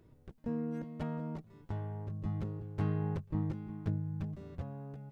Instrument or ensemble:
acoustic guitar